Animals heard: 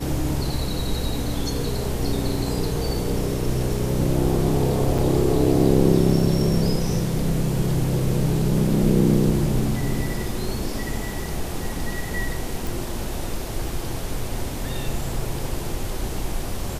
Black-throated Green Warbler, Blue Jay, Ovenbird, Winter Wren